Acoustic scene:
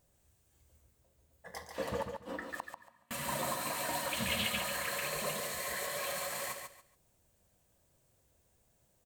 restroom